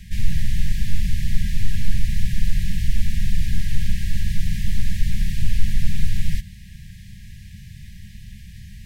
Brown Noise 10 seconds
Brown, Noise, Radio